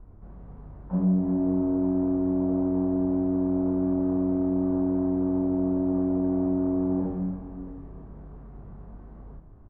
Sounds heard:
organ, keyboard (musical), musical instrument, music